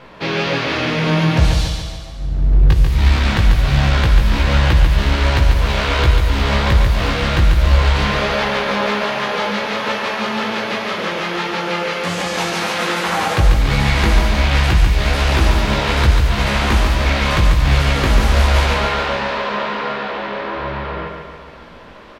Cyberpunk trailer music part of a series of concept track series called "bad sector"